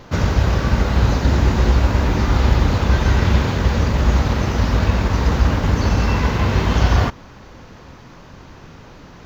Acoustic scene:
residential area